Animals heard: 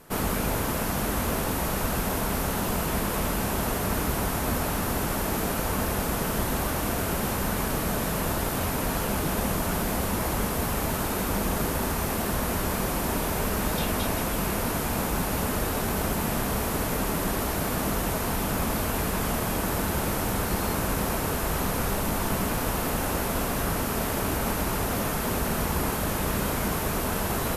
White-crowned Sparrow